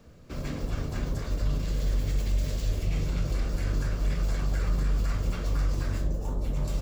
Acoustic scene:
restroom